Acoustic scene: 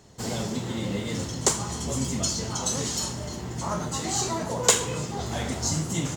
cafe